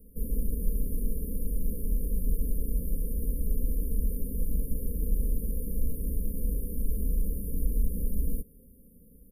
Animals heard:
Red-breasted Nuthatch